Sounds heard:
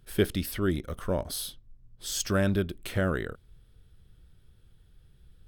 male speech and man speaking, speech, human voice